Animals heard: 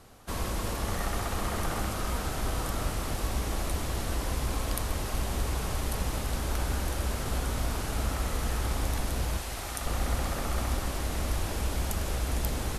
Canada Goose, Downy Woodpecker